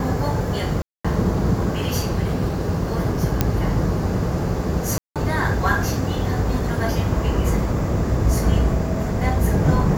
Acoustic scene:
subway